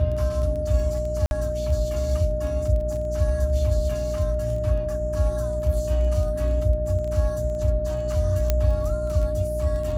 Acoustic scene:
car